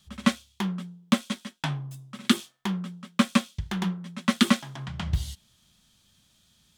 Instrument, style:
drum kit, rock